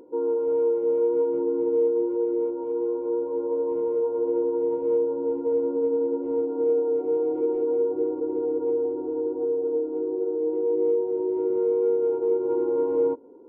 Rhodes volume turned by hand like some waves. Reverb, distortion, echo. These make endless textures.
ambient, atmosphere, dreamy, drone, piano, rhodes